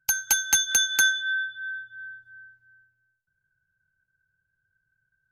Toast Glas langsam
Banging a glass to announce a speech at a special occasion.
table, Glas, dish, Bang, Toast, glass, wedding, speech, hitting, banging, hit